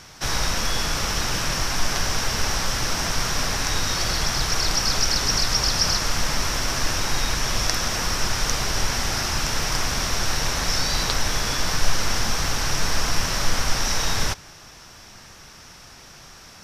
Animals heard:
Black-capped Chickadee, Hermit Thrush, Ovenbird